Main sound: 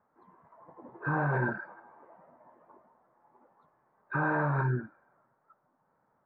sigh